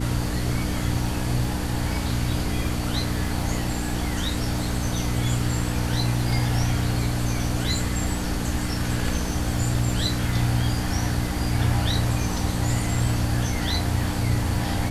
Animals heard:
Azara's Spinetail